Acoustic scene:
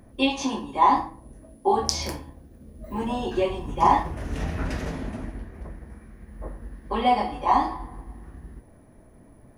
elevator